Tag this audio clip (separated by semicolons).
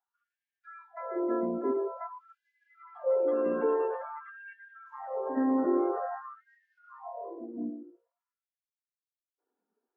loop; beep; track; loops; sound; song; beat; music; Manipulated; created; dance; electronic; bop; electronica; Sample